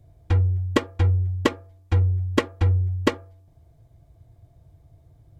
BAS DARBUKA
130 bpm 7/8
130-bpm, anatolian, perc, percs